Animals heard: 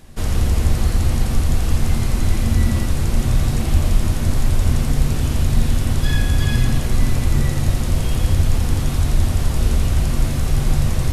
Blue Jay